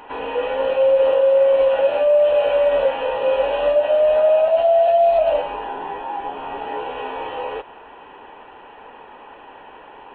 Some years back I was on vacancy in Crete. Wone of those days it began to blow hard and the wind c ontinued to accelerate until at midnight full storm. We couldn't sleep because a ventilation tube in the building generated a annoying kindawhistling.I recorded the sound with my Little Nikon Coolpix. I had to process the sound a Little.